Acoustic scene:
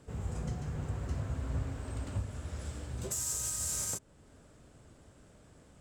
bus